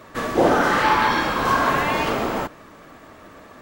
bowling alley small pin medium crowd2
bowling alley small pin medium crowd
crowd, bowling, small, alley, pin, medium